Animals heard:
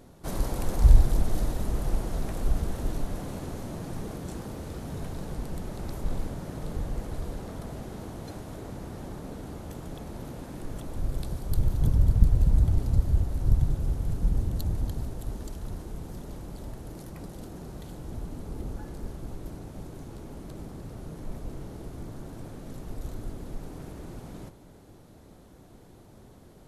Canada Goose